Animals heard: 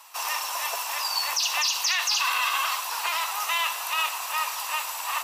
Silvery-cheeked Hornbill